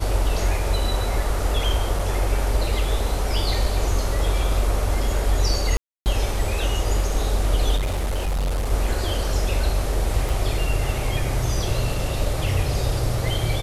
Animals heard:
Gray Catbird, Red-winged Blackbird, Song Sparrow